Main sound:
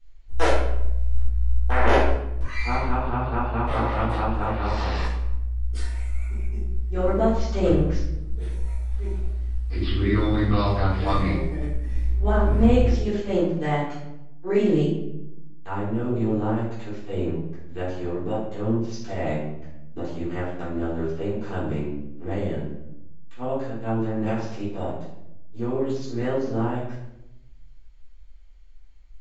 speech